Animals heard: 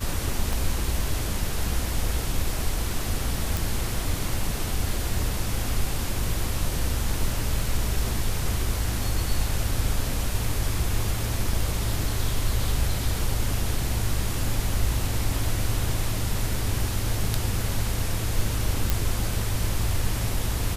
Black-throated Green Warbler, Ovenbird